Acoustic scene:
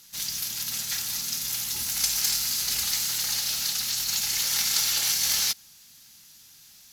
kitchen